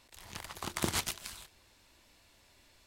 Some gruesome squelches, heavy impacts and random bits of foley that have been lying around.
blood, foley, splat, squelch, death, mayhem, gore